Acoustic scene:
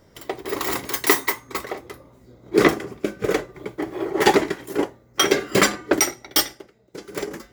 kitchen